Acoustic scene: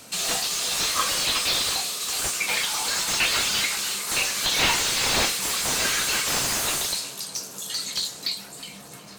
restroom